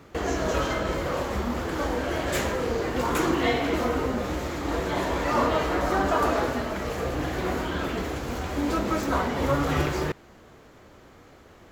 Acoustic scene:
crowded indoor